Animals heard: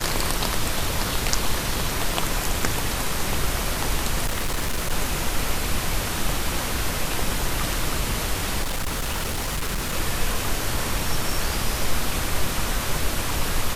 Black-throated Green Warbler